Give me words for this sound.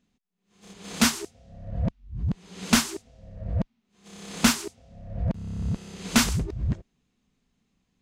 Reverse snare percussion loop
8-bit, awesome, game, hit, loops, music, sample, synth, synthesizer, video